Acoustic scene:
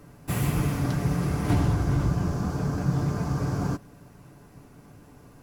subway